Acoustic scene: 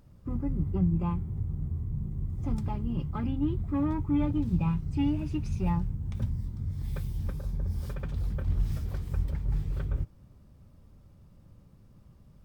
car